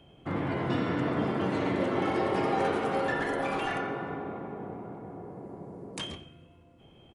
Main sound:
piano